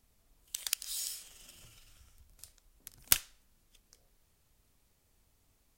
Scotch tape
Measuring out a piece of tape and tearing it off the roll
rip, scotch, tape